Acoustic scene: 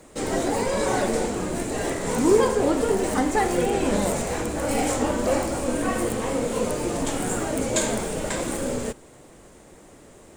crowded indoor